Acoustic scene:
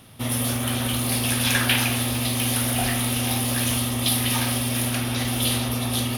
restroom